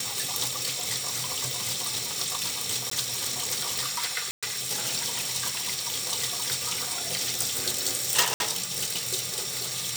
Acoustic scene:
kitchen